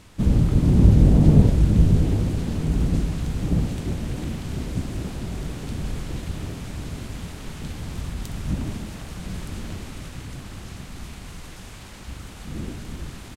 Rode NT4 placed centered and perpendicular to an outside window, fed into an maudio Delta1010LT. Slight clipping on the larger thunder claps, had the input slightly too high. This is a sample of about an hours worth of recordings I got on this storm. Heavy rain and the lightning got so bad later I had to shut off my computer. 3AM couldnt sleep.
rain, thunder, thunderstorm, clipping